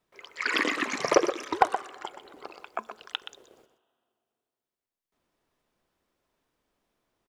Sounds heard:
water